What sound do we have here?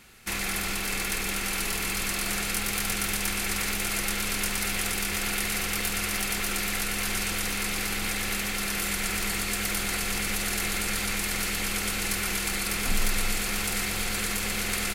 RG Volvo Engine
A short recording of Volvo 2.4 5 cylinder turbocharged engine, from under the hood. Microphone suspended approximately 8" above the turbocharger heat shield from the top.
volvo-2, turbocharger, 4, turbocharged, volvo, engine